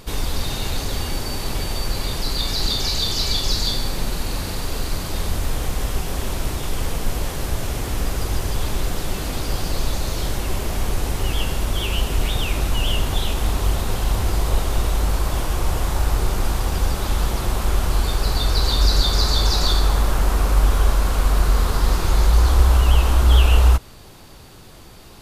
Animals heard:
Chestnut-sided Warbler, Ovenbird, Pine Warbler, Scarlet Tanager, White-throated Sparrow